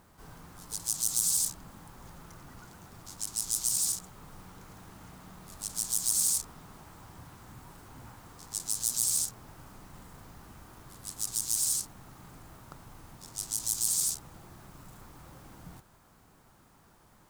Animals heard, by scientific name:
Chorthippus dorsatus